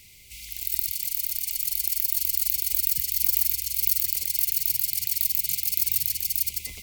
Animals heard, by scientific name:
Conocephalus fuscus